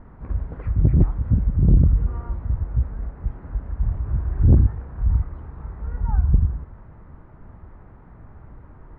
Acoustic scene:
park